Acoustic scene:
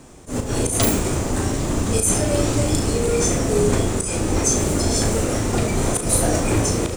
crowded indoor